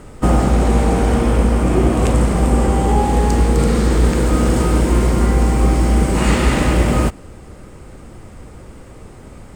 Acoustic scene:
subway station